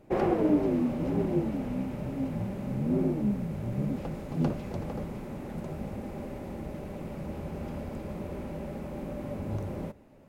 Windy Window
We were having a major blizzard here in Cape Breton on March 5, 2016. I was lying in bed at my studio and the wind was howling against the window. As I listened to that I said to myself, "Wow, my window makes a really cool wind howling sound; that'd make a great storm sound effect."
A moment later, when I realized what I'd just said, I was scrambling for my phone and microphone... ;)
90° Stereo Width
blizzard, blow, blowing, howl, howling, wind, window, windy